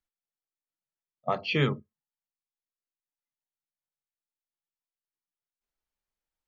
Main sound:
sneeze